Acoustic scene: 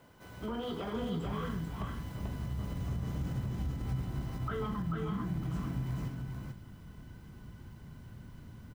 elevator